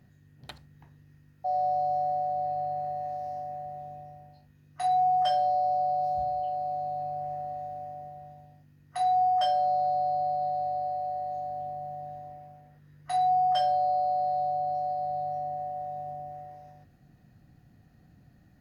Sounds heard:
bell ringing, footsteps